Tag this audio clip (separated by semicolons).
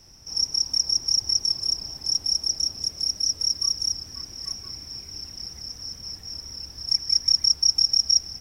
birds; crickets; field-recording; insects; marsh; nature; spring